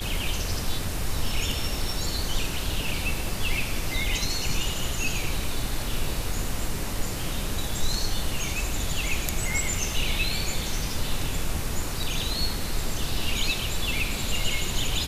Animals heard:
American Robin, Black-capped Chickadee, Black-throated Green Warbler, Eastern Wood pewee, Red-eyed Vireo